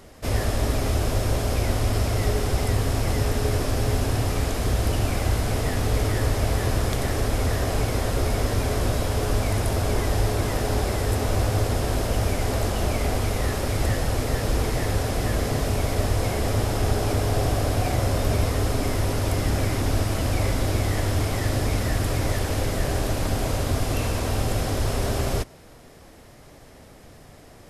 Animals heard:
Northern Cardinal